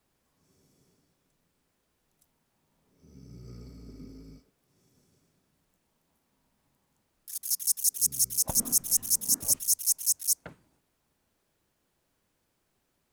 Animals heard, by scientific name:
Pholidoptera frivaldszkyi